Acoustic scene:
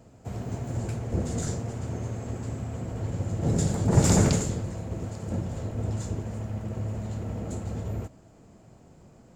bus